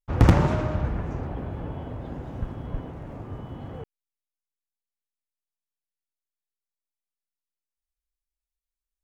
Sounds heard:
fireworks, explosion